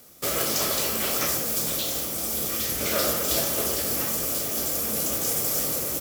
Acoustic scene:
restroom